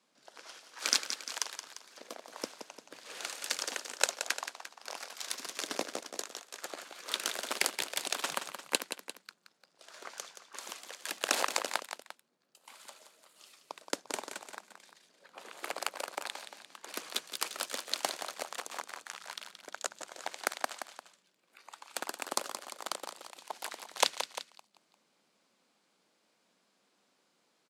forest stick sticks wood crackle snap step squash squashing break breaking
break, breaking, crackle, forest, snap, squash, squashing, step, stick, sticks, wood